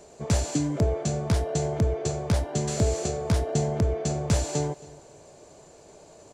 Chorus music - Techno loop.
bass, Chorus, dance, drum-loop, electronic, groovy, kick, loop, music, original, percs, percussion-loop, pipe, quantized, rhythmic, sample, synth, Techno, techno-house, track